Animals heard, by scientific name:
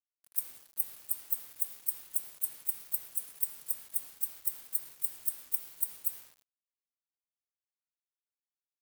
Decticus albifrons